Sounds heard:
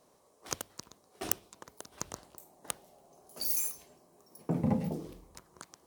keyboard typing, keychain